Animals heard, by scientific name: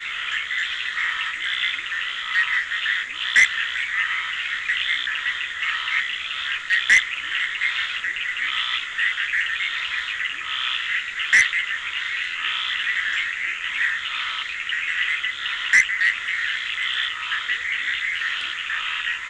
Boana bischoffi, Leptodactylus latrans, Scinax perereca, Sphaenorhynchus surdus